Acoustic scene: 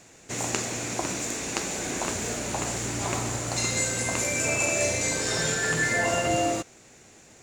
subway station